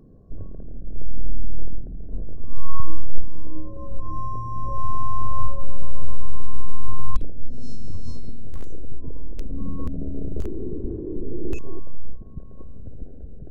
A couple of variations that began with simply feeding back the various modules in Gleetchlab upon themselves. There is no external output but there is some Reaktor effects for good measure.
noise, gleetchlab